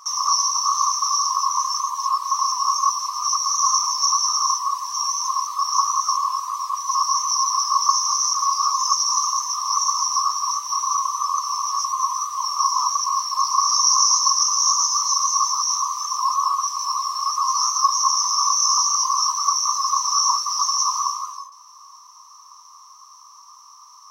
cicadas long
There was a giant swarm of cicadas, and I recorded them. You can hear the individual ones that are close in the background of millions of ones in the distance.
bugs, cicadas, insects, tone